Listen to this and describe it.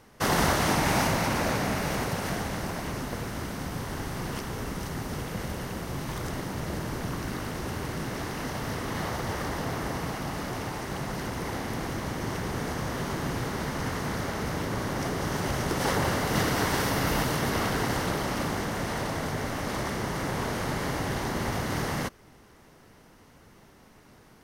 Ocean waves at Point Reyes. Edited as a loop. Using a Sony MZ-RH1 Minidisc recorder with unmodified Panasonic WM-61 electret condenser microphone capsules.
beach, field-recording, loop, ocean, Point-Reyes, sea, seashore, slosh, splash, stereo, water, waves